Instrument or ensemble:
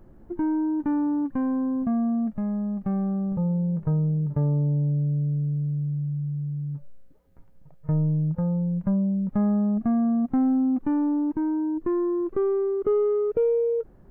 electric guitar